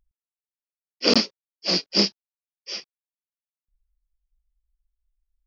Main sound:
sniff